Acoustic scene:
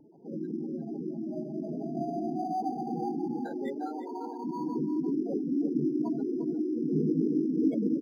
subway